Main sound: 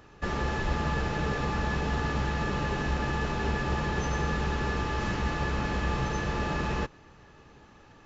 fan